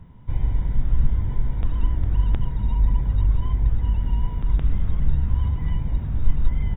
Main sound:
mosquito